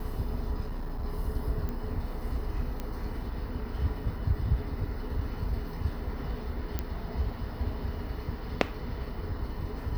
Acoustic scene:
elevator